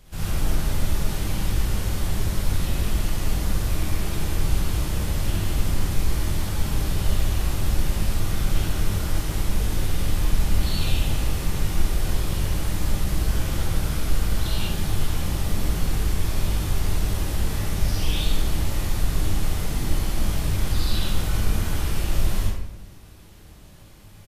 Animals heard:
Red-eyed Vireo